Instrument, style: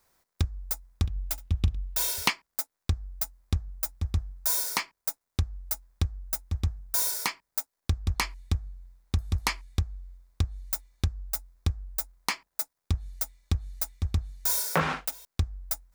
drum kit, funk